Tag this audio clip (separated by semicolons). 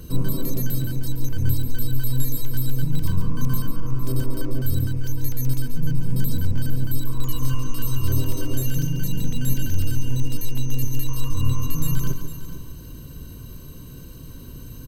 Mechanical; Futuristic; Electronic; Sci-fi; Alien; Machines; Spacecraft; Space; Noise